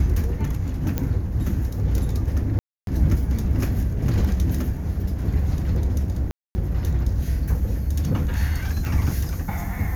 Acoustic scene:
bus